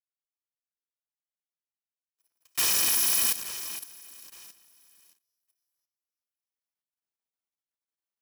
5 Audio Track
strings, fork, vibration
fork, strings